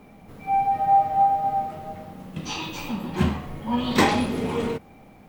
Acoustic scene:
elevator